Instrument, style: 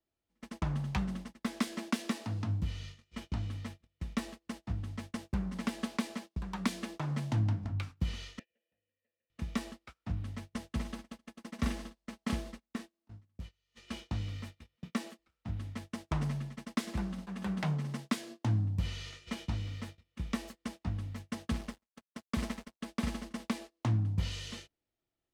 drum kit, latin